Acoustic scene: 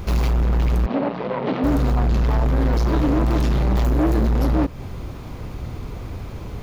crowded indoor